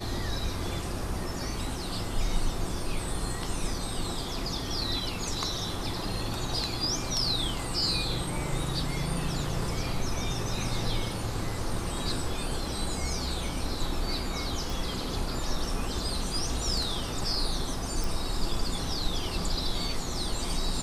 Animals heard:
Rufous-collared Sparrow